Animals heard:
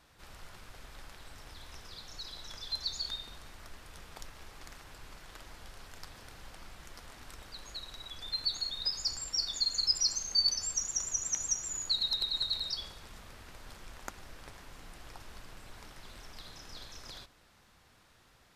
Ovenbird, Winter Wren